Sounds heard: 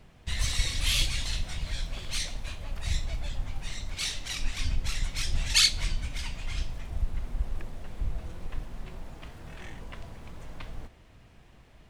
bird, wild animals, animal